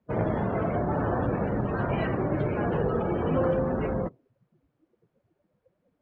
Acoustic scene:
crowded indoor